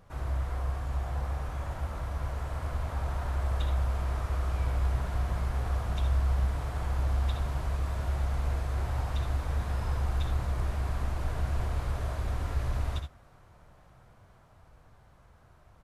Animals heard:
Red-winged Blackbird